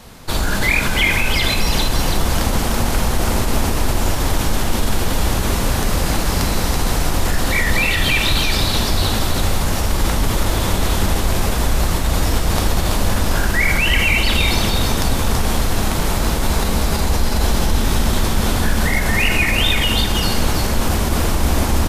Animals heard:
Black-capped Chickadee, Black-throated Blue Warbler, Ovenbird, Swainson's Thrush, Winter Wren